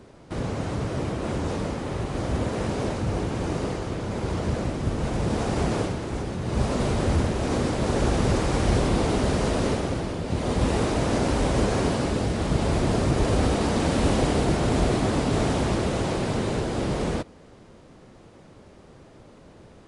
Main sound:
wind